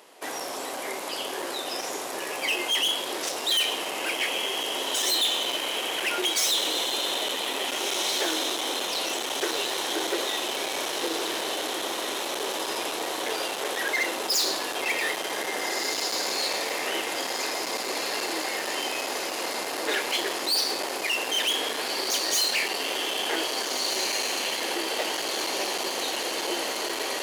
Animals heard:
Gray Catbird, Wood Thrush